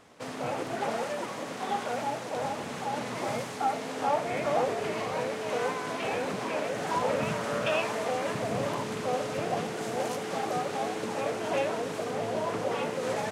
Ambiance near a Sealion colony + people talking in Spanish. Recorded from a small boat at Sea of Cortez, Baja California, Mexico. Shure WL183 mics, Fel preamp, Olympus LS10 recorder